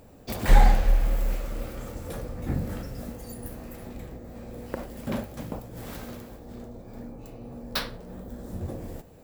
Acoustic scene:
elevator